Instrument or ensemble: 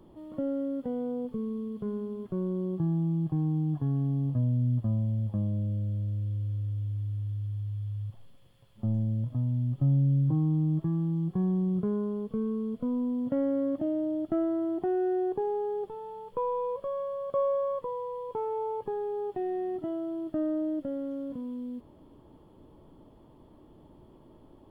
electric guitar